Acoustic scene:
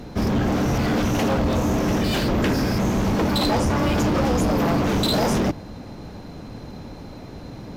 bus